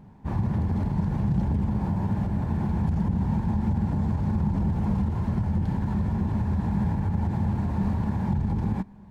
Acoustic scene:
car